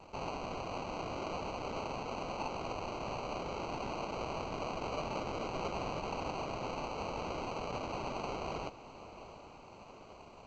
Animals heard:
Song Sparrow